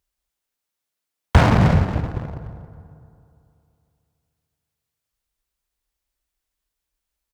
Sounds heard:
explosion